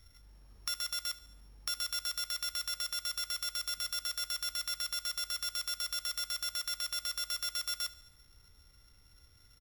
CasioHC-DM-3
Testing sound recorded by Olympus DM-3 with High sensitive microphone
testing, DM-3, clock, compression, alarm, bell, recording, high